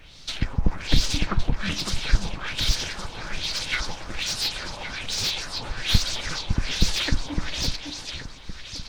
Just electricity. Was inspired by chidori effect from anime Naruto.